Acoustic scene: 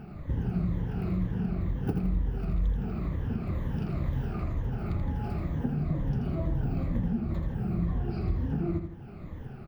bus